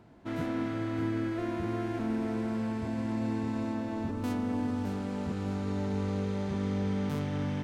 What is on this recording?
Orange treasure - experimental electronic music.